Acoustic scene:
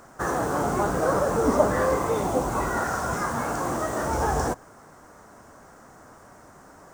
park